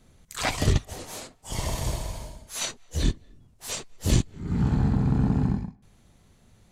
A monster voice sound to be used in horror games. Useful for all kind of medium sized monsters and other evil creatures.
fear, horror, video-game, scary, games, voice, rpg, epic, gamedev, indiegamedev, frightful, videogames, terrifying, frightening, game, gamedeveloping, monster, gaming, indiedev, sfx, fantasy